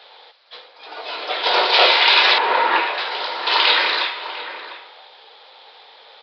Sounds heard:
toilet flushing